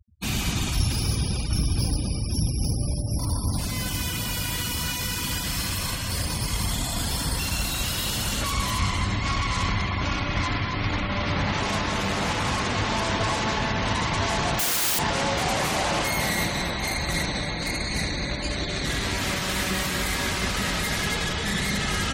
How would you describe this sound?
A long, creepy dark ambience that can loop. Suitable for tense or creepy environments in games or films. Made in FL Studio using Absynth 5.